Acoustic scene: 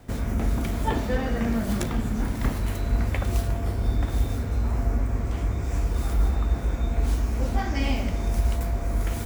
subway station